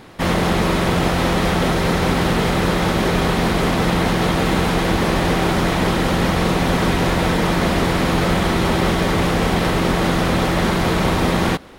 This is the refridgeration unit of the semi at the grocery store, you guessed it, recorded with my Samson USB mic and my laptop.
automotive, engine, field-recording